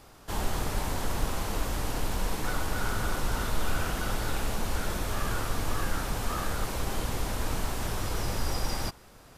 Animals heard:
American Crow, Purple Finch, Yellow-rumped Warbler